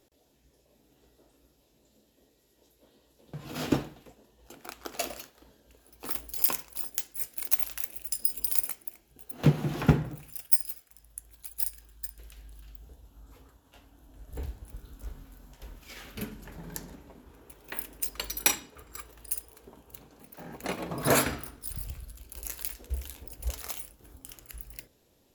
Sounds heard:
keychain, wardrobe drawer open close, window open close